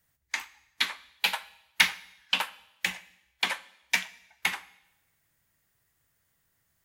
Old keyboard
Recording of an old computer keyboard with space between each key press.